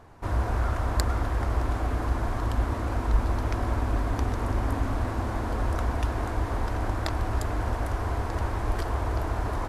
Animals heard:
American Crow